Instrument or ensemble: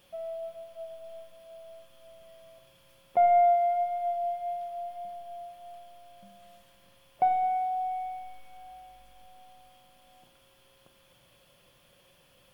electric guitar